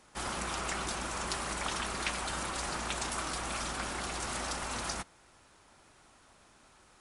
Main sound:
stream or river